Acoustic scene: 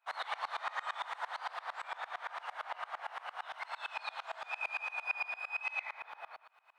street